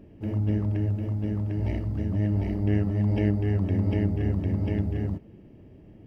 A simple 15 seconds long voice is copied and then added (pasted) ever each 5 seconds until 12 channels are filled and mixtured. From the middle the whole process is reverted i.e. a subtraction each 5 seconds.